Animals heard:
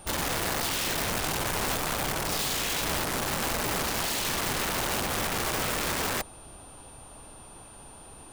Red-eyed Vireo